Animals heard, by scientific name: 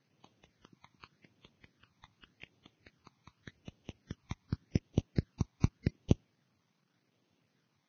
Cyrtaspis scutata